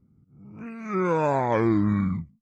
Pitched down 4 semitones and compressed a bit. Otherwise no processing...sounds good with a doubler though. :) Snorting, Growling, crying out of all kinds.